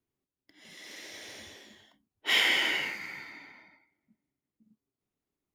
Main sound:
sigh